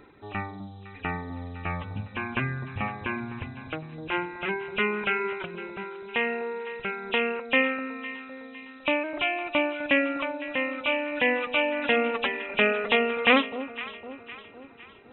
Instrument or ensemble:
acoustic guitar